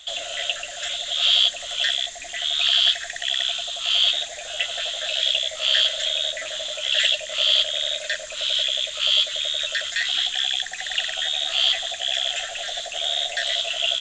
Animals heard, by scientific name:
Boana bischoffi, Leptodactylus latrans, Rhinella icterica, Scinax perereca, Sphaenorhynchus surdus